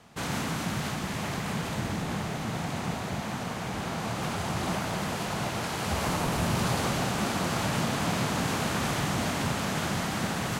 Waves On Rocks Tasmania
Recording of small waves breaking on a rocky shore. Recorded from about 40 meters from the water. The frequency of the waves was such that there is no clear wave-to-wave sound, although the crashes can be heard they rise out of the general mash of sound.
beach, ocean